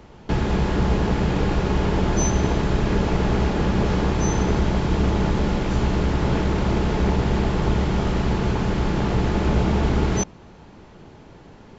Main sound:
fan